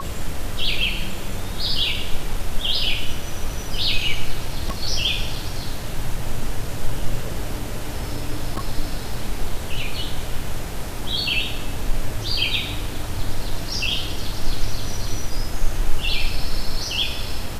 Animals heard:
Black-throated Green Warbler, Eastern Wood pewee, Golden-crowned Kinglet, Ovenbird, Pine Warbler, Red-eyed Vireo